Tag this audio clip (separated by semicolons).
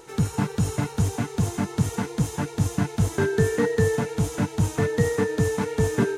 gamedev; indiedev; videogames; gaming; videogame